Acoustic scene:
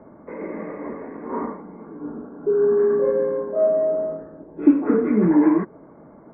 elevator